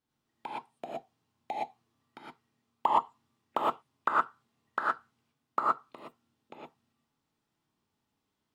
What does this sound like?
A bunch of vocally produced pops and bubble sounds I made for objects in a short animation project.
Recorded in Audacity using the stock mic in a 2010 MacBook Pro.